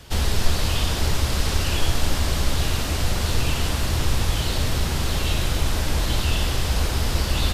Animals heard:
Red-eyed Vireo